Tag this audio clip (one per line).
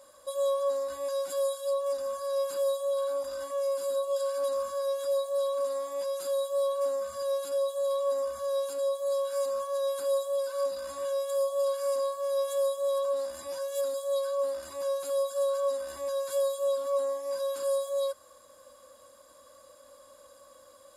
clean
drone
glass
hard
instrument
loop
melodic
noisy
note
pressed
pressure
sustained
texture
tone
tuned
water
wine-glass